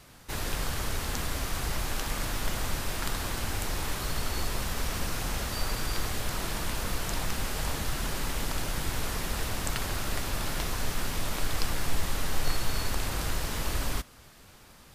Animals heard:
Black-throated Green Warbler